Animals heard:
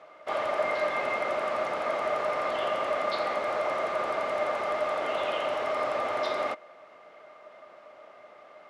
Red-eyed Vireo, Scarlet Tanager